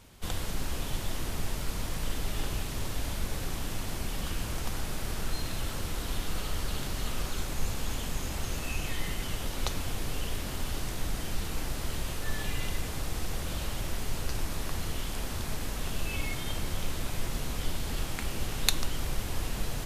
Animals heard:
Black-and-white Warbler, Ovenbird, Red-eyed Vireo, Wood Thrush